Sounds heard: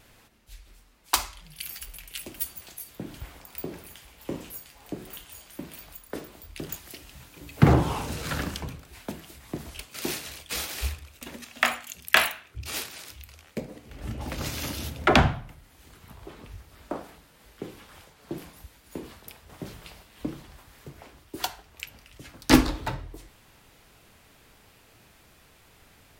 door open close, footsteps, keychain, light switch, wardrobe drawer open close